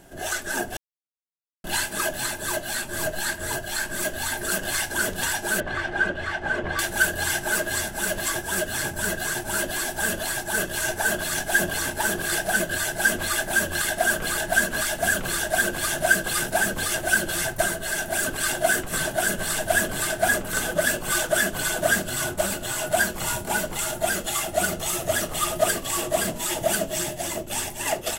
Sawing metal with a hacksaw.
The record was not edited in soft.